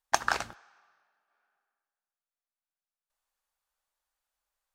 Bersa Holster1
A Bersa 22lr Handgun being holsterd